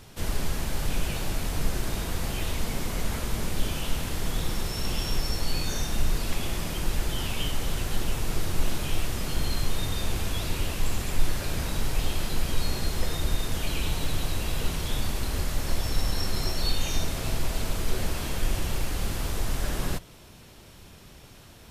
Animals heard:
Black-capped Chickadee, Black-throated Green Warbler, Blue Jay, Red-eyed Vireo, Winter Wren